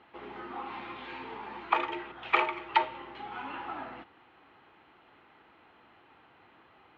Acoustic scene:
cafe